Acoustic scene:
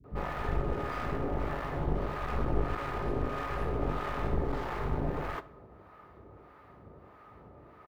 elevator